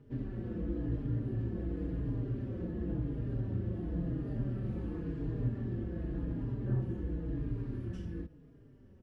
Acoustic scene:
elevator